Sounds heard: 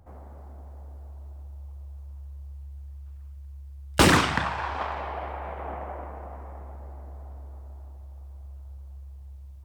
gunshot and gunfire, explosion